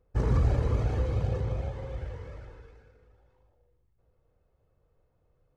Space monster Roar
Roar of an other worldly monster
Recordist Peter Brucker / recorded 5/20/2018 / shotgun microphone / edited in Logic Pro X
alien, creature, horror, monster, roar, sci-fi, snarl, space, war